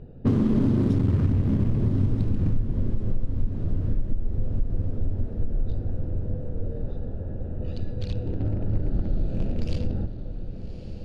Calidoscopi19 Atrapasons Congres Esglesia San Pio
Urban Ambience Recorded at Esglesia San Pio in April 2019 using a Zoom H-1 for Calidoscopi 2019.